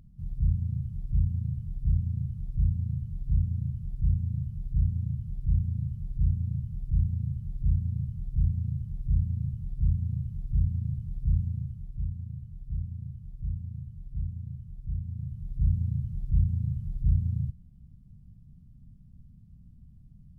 Loop DoomBeat
I had a strange microphone rumble in my recording and I turned it into a loop beat that, I feel, suggests some menacing doom.
loop, thriller, rhythm, beat, scary, microphone, doom